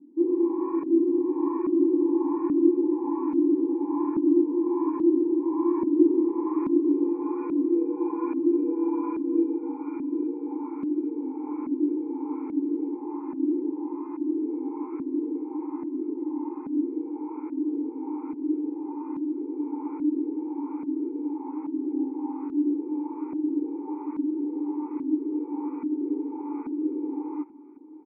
IMG 4336 1kl
the sample is created out of an image from a place in vienna
image, synthesized